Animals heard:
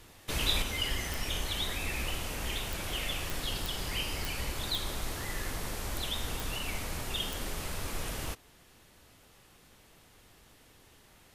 American Robin, Hermit Warbler